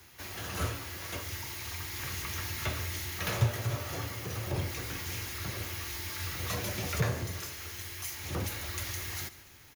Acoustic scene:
kitchen